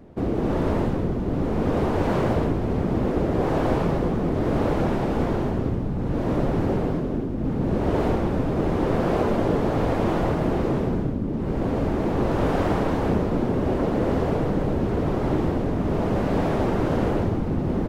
This is some wind.I processed this using the latest version of audacity at the time of uploading.This might remind you of a minor hurricane, and is what it has been intended to be used for.
massive, processed, storm